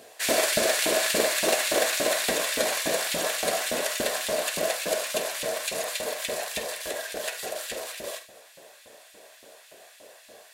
mrecord14 sanding belt edit
A Grinder running and shutting down.
belt, grinder, sanding